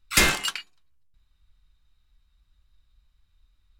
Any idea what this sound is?
A metal trap being triggered sound to be used in fantasy games. Useful for all kinds of physical traps surprising victims.
epic, game, gamedev, gamedeveloping, gaming, indiedev, indiegamedev, metal, sfx, trap, video-game, videogames